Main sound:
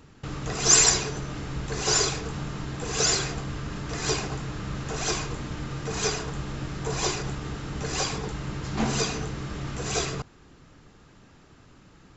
slide rail